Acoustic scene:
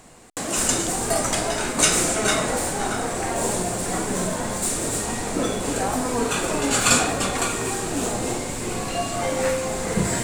restaurant